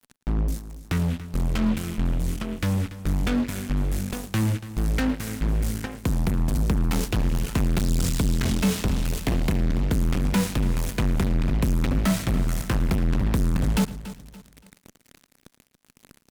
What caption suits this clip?
chill tune for a game
Simple, a bit melancholic slow tune, could work well for building or game main menu stuff.